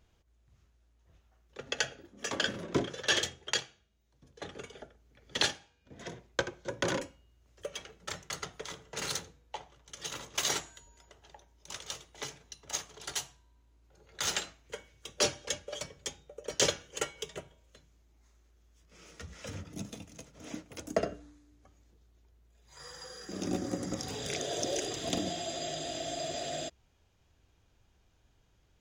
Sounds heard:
cutlery dishes, running water